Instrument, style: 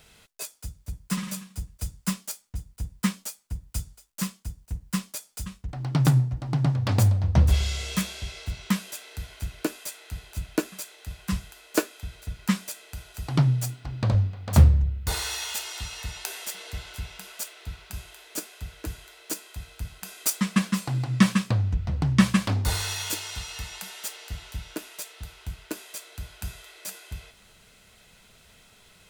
drum kit, latin